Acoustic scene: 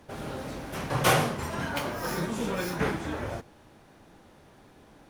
restaurant